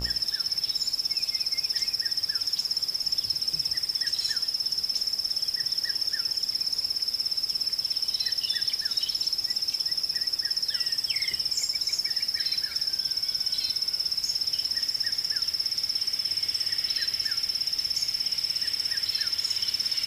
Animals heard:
African Bare-eyed Thrush, Red-chested Cuckoo